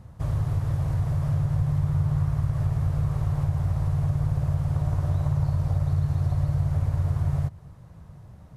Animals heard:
American Goldfinch